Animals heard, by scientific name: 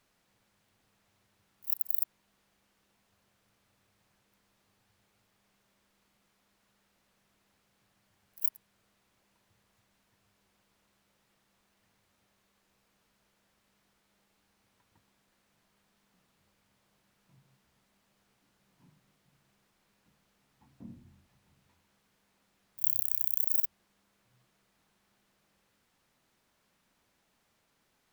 Metrioptera prenjica